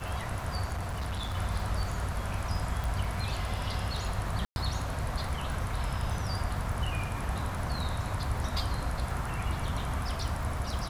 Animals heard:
Gray Catbird, Red-winged Blackbird